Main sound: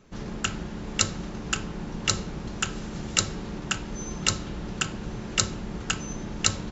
valve